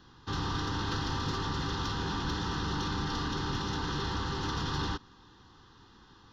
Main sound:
pump